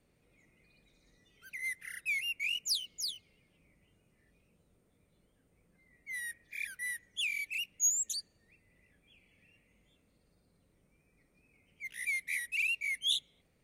easter morning blackbird 07 04 09
Blackbird singing on the top of our roof early in the Easter morning at 5.40 am. in Cologne, Germany, other blackbirds building the background choir. With a bit of typical traffic grumble like in every big town. Vivanco EM35 with preamp into Marantz PMD671.
mirlo, nature, mustarastas, ambient, morning, town, birdsong, koltrast, turdus-merula, field-recording, merel, solsort, dawn, merle-noir, bird, svarttrost, mirlo-comun, amsel